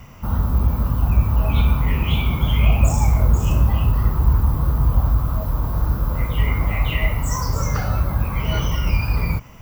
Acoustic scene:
park